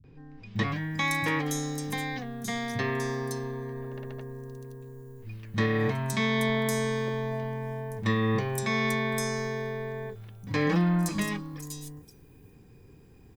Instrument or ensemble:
acoustic guitar